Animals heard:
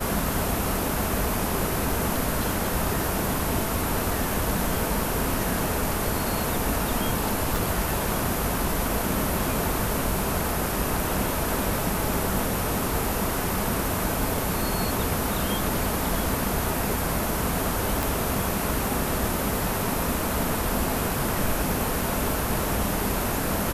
White-crowned Sparrow